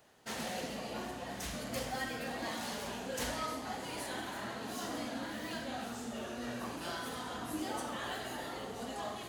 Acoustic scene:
crowded indoor